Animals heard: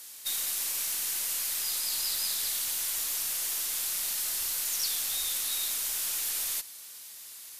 Mountain Chickadee, Yellow-rumped Warbler